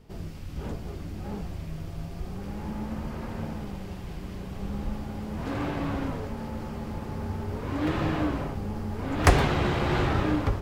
wind bura
Mono recording of strong wind, captured from the inside of the old house. You can hear occasional cracklings of the door and cicada concert outside. Recorded with DPA-4017 -> SD-552.
bura, croatia, DPA-4017, howling, interior, old-door, SD-552, sepurine, strong-wind, wind